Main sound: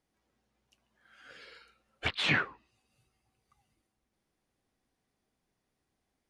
sneeze